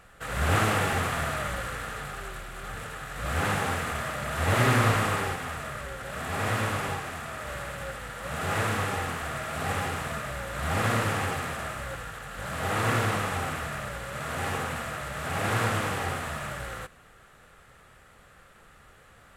Henkilöauto, kaasutus / A car revving, Lada 1500 Combi, a 1981 model
Lada 1500 Combi, vm 1981. Käynnistys, kaasuttelua, moottori sammuu. Äänitetty auton edestä.
Paikka/Place: Suomi / Finland / Karkkila
Aika/Date: 03.10.1983
Auto, Yleisradio, Field-Recording, Autot, Autoilu, Finnish-Broadcasting-Company, Suomi, Tehosteet, Finland, Motoring, Soundfx, Yle, Cars